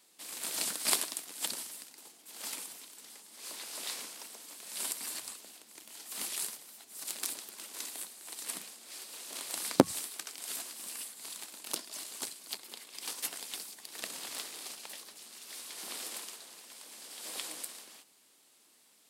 Walking through dry bushes